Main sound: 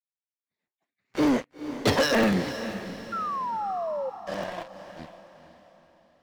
throat clearing